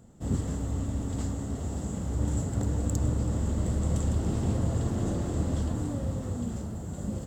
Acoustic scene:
bus